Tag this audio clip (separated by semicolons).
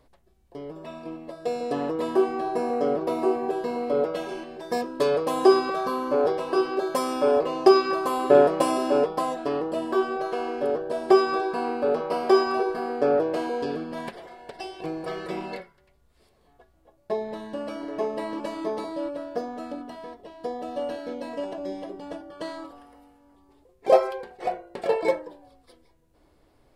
Banjo; instrument